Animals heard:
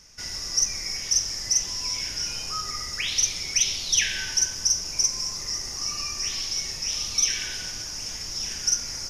Amazonian Motmot, Black-faced Antthrush, Gray Antbird, Hauxwell's Thrush, Screaming Piha